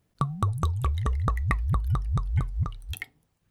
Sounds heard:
liquid